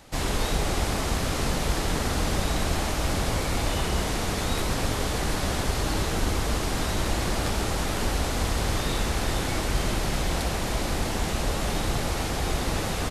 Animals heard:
Eastern Wood-Pewee, Wood Thrush